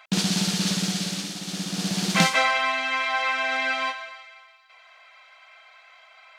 A short jingle made with Cubase
circus, drumroll, fanfare, horns, tadaa, victory